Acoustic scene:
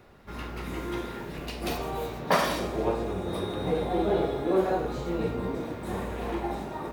cafe